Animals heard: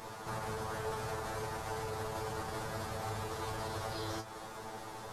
Ovenbird